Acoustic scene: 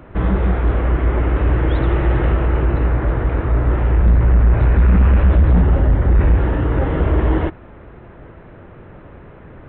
street